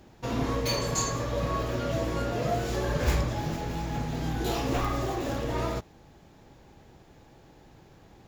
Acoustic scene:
cafe